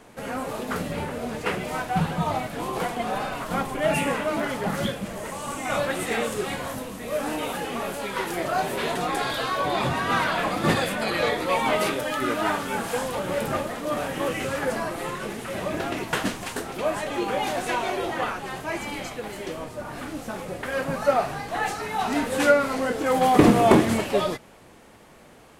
Street Fair - São Paulo - Brazil
Sound walk in a street fair in São Paulo, Brasil, around 10 am, on a sunny saturday. Recorded on a Zoom H4n - built-in microphones, in backpack.
alreves, Brazil, field-recording, programa-escuta, Sao-Paulo, sound-walk, stereo, street-fair